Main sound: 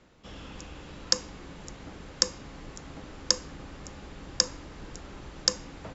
valve